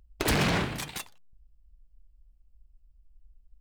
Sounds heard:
gunshot and gunfire, explosion